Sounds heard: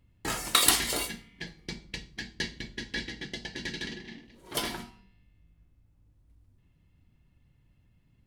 dishes and pots and pans, domestic sounds and home sounds